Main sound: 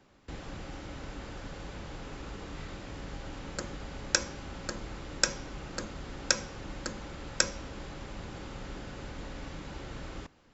valve